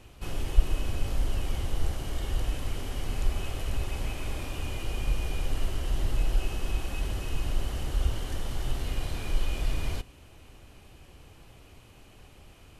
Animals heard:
Tufted Titmouse